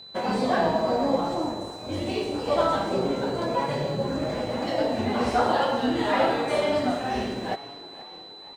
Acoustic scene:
cafe